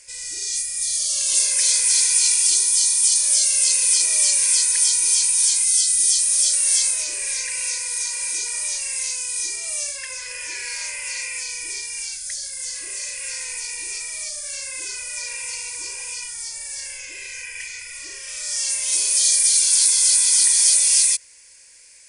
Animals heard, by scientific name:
Leptodactylus labyrinthicus, Leptodactylus podicipinus, Physalaemus albonotatus